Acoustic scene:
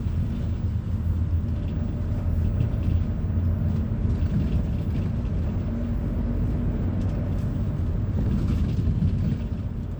bus